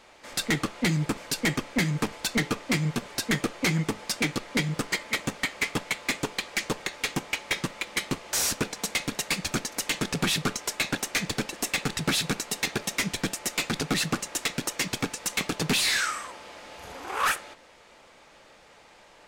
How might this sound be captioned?
generic beatbox 5
5, beatbox, generic, dare-19